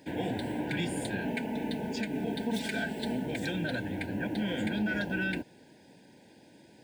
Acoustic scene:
car